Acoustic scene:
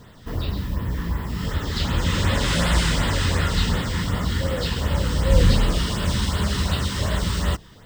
residential area